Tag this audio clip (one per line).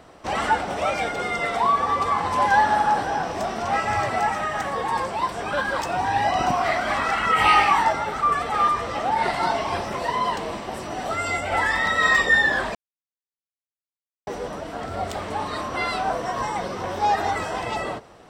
scream
funfair
roller-coaster